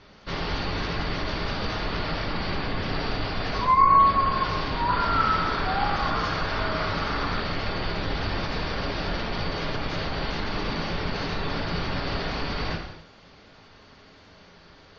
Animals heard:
Common Potoo